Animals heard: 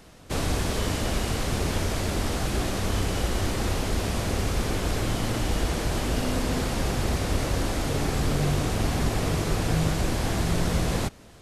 unidentified bird